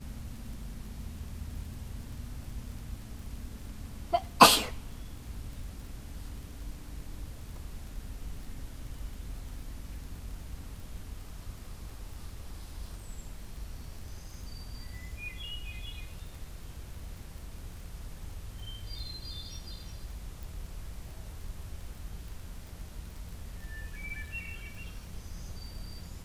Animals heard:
Black-throated Green Warbler, Hermit Thrush